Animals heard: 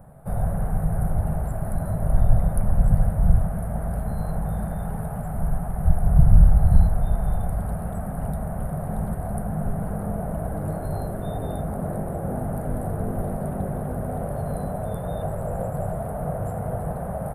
Black-capped Chickadee